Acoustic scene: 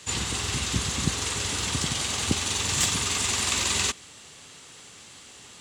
street